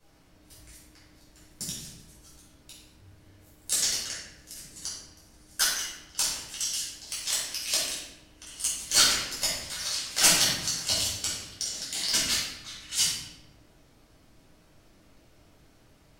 Recorded CandyWrapper03
Opening up some candy from the wrapper.